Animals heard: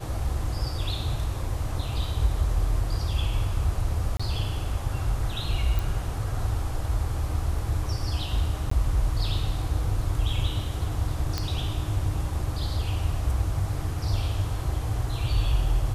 Red-eyed Vireo